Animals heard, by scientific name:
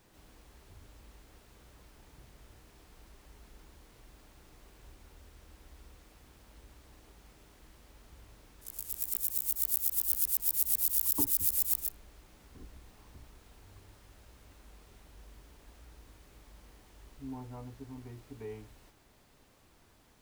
Chorthippus corsicus